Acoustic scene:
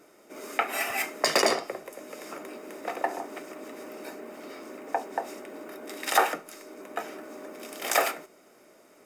kitchen